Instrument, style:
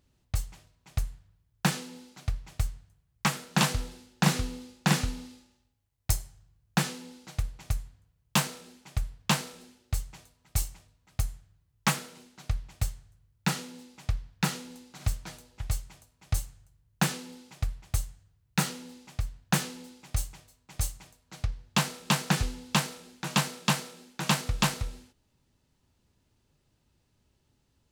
drum kit, hiphop